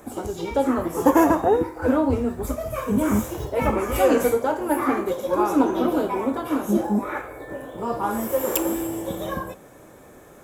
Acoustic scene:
crowded indoor